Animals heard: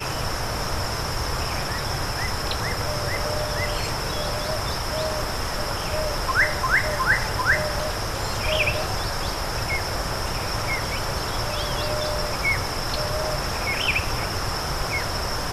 Slate-colored Boubou, Sombre Greenbul